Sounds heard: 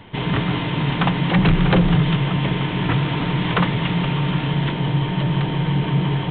printer, mechanisms